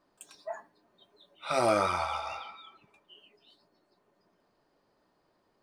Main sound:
sigh